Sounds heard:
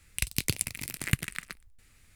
crushing